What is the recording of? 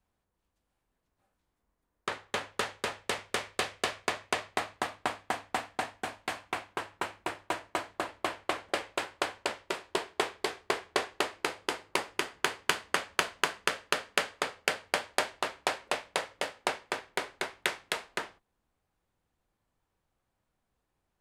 metalworking.hammer 2
hammer noise rumble metal metalworking knock rap clatter thumb tap repair construction builder elector
tap, rap, clatter, hammer, thumb, elector, repair, knock, construction, noise, builder, metal, rumble, metalworking